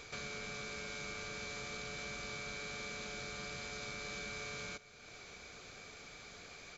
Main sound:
pump